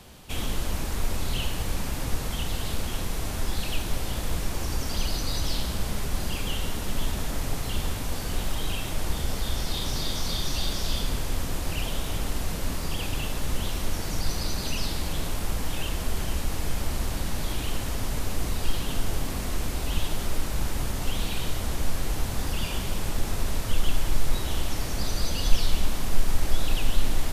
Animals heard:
Chestnut-sided Warbler, Ovenbird, Red-eyed Vireo